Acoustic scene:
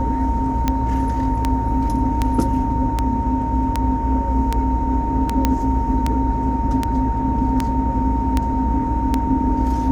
bus